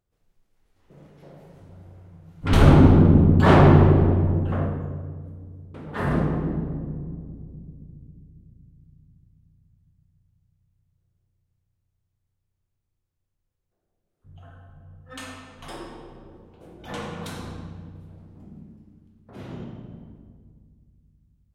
Heavy Gate Metal 03 (underground bunker of civil defense, Vsetin City, Club Vesmir)
Recorded on SONY PCM-D50 in underground bunker of civil defense. Vsetin City, Club Vesmir. Czech Republic
Aleff
basement, bunker, close, closing, door, doors, gate, heavy, metal, open, opening, squeaky